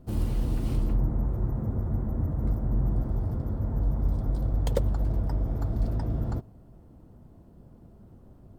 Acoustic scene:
car